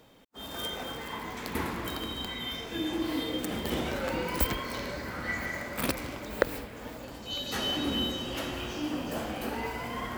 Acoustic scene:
subway station